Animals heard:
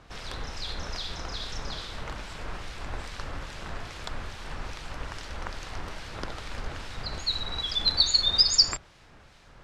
Ovenbird, Winter Wren